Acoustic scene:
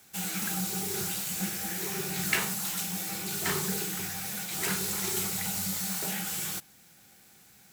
restroom